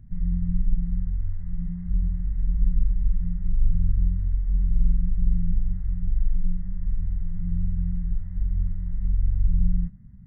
ambient spacecraft hum
An ominous ambient background hum that is heavy on the bass and with other layers to add subtle complexity. Loopable. Good for a dramatic scene on a space ship to add tension. Created in Adobe Audition.
space, hum, alien, scifi, bassy, bass, ambiance, background, spaceship, ship, space-craft, ambient, sci-fi, loop, spacecraft, space-ship